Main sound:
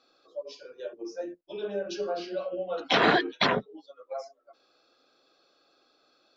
cough